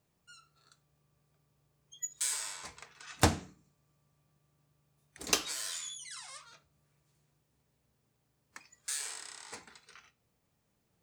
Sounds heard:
microwave oven, domestic sounds and home sounds